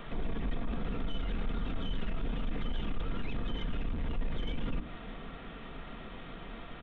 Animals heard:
Crested Francolin